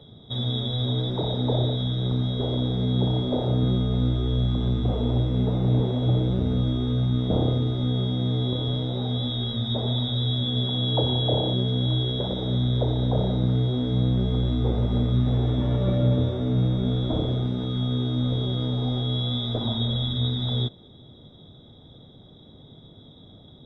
Dark Drone 2
A spooky synth drone for ambience. Long enough to be cut down to a desired length, but simple enough that you could probably find a good looping point if you need it longer.
Ambience, atmosphere, background, bass, cinematic, dark, deep, digital, drone, electronic, horror, melodic, music, musical, rhythmic, sci-fi, soundtrack, spooky, stab, sting, suspense, synth, synthesized, synthesizer